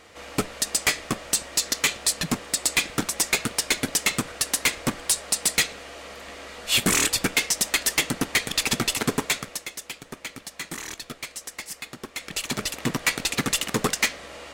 generic beatbox 2
2, beatbox, dare-19, generic